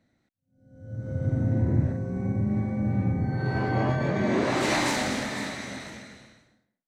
Sci-fi sound effects (26)
Sound design elements.
Effects recorded from the field of the ZOOM H6 recorder,and microphone Oktava MK-012-01,and then processed.
Sound composed of several layers, and then processed with different effect plug-ins in: Cakewalk by BandLab, Pro Tools First.
I use software to produce effects:
Ableton Live
VCV RACK 0.6.0
Pro Tools First
abstract, atmosphere, background, cinematic, dark, destruction, drone, futuristic, game, glitch, hit, horror, impact, metal, metalic, morph, moves, noise, opening, rise, scary, Sci-fi, stinger, transformation, transformer, transition, woosh